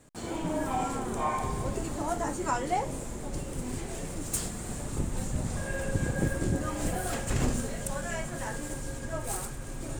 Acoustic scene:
subway